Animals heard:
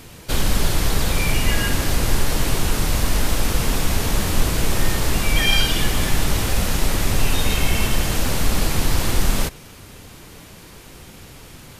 Blue Jay, Hermit Thrush, Wood Thrush